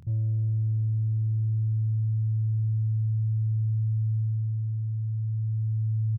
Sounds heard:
bass guitar, guitar, plucked string instrument, musical instrument, music